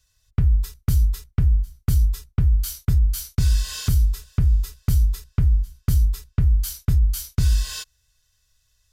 Electronic rock - Red-ox P4 Rhythm drum 01.Mixed, compressed & limited.